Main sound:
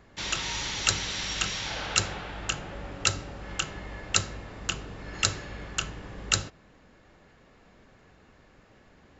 valve